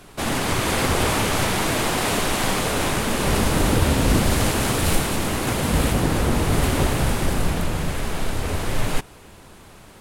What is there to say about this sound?
This excerpt describes the breakwater sound of Gandia (Valencia, Spain).
Recorded with Zoom H4n about 13h40 on 12-11-2014
beach, breakwater, water